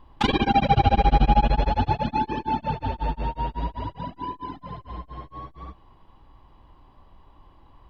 Super processed sounds resembling space vehicles.
vehicle, machine, crazy, space